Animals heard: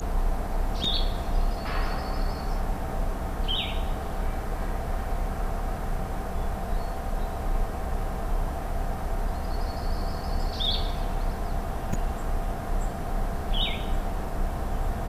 Blue-headed Vireo, Common Yellowthroat, Hermit Thrush, Purple Finch, Yellow-rumped Warbler